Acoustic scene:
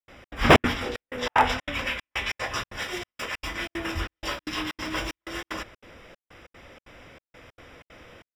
restroom